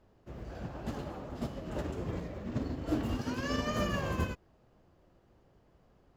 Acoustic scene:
crowded indoor